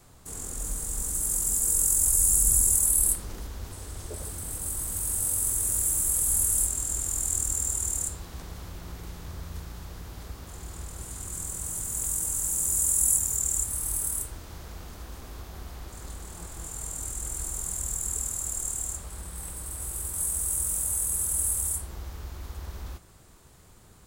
Bush crickets (katudids) chirping // Hepokatit sirittävät kaislikossa
Hepokatit sirittävät kaislikossa. Taustalla vähän kaislikon suhinaa, hyönteisiä, ja välillä kaukana lintuja.
Paikka/Place: Siikalahti, Parikkala, Suomi / Finland
Aika/Date: 2003
finnish-broadcasting-company, yleisradio, bush-cricket, sirittaa, hepokatti, katydids, chirping, insects